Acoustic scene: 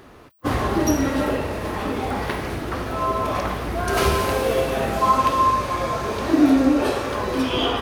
subway station